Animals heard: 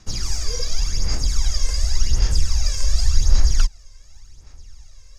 Amazonian Motmot, Hauxwell's Thrush